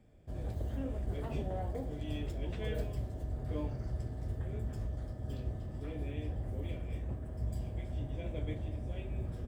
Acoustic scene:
crowded indoor